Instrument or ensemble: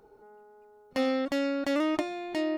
acoustic guitar